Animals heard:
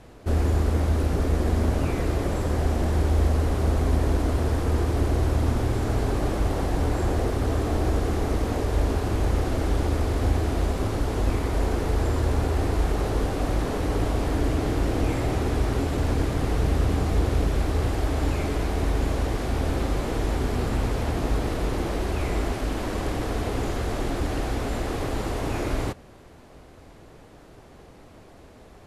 Veery